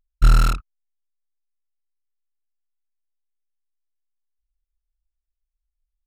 - ALIEN KIT MODBD E 3
Here is my first drum kit pack with some alien/otherworldly bass drums. More sounds coming! Can use the samples wherever you like as long as I am credited!
Simply Sonic Studios
modular, synth, drum, kit